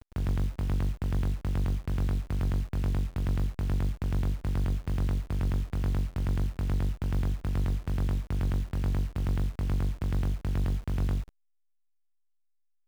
Fractal Tribe - 3-Serum x64
Rolling psytrance bassline in the key of G designed by myself with Serum Vst in Ableton for a track never released.
want that pro bass sound?